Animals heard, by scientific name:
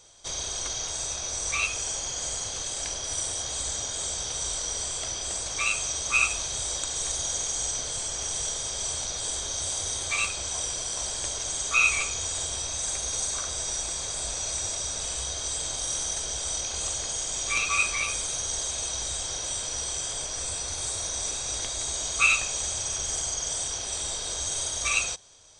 Boana albomarginata, Phyllomedusa distincta